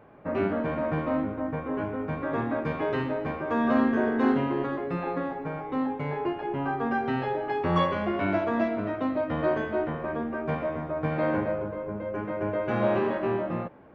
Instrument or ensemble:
solo piano